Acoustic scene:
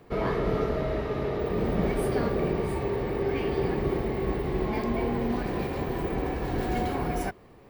subway